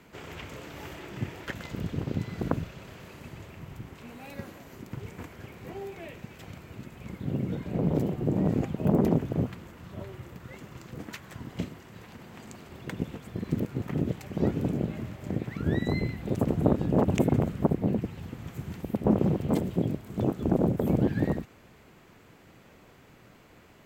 Sound Walk - Dick Nichols Park
Sound walk for Kadenze course Introduction to Sound and Acoustic Sketching. This particular walk was recorded at Dick Nichols Park in South Austin, Texas. Highlights include basketball playing, cars driving, birds chirping, some walking sound, and kids playing.
car, park, walking, shouting, kids, playground, sound-walk, playing, chirping, birds, children, kadenze, basketball